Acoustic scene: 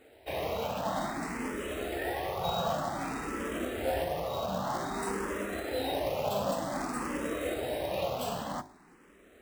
subway station